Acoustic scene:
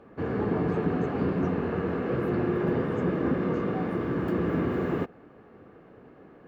subway